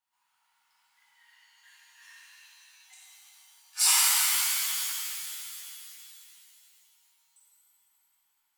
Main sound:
sneeze